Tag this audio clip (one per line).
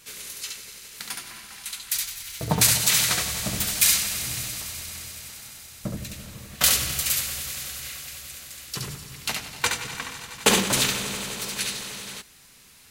creepy
fantastic
ghostly
horror
metal
poltergeist
processed
scary
spooky
uncanny